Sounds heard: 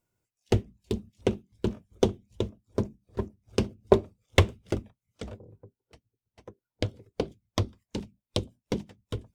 run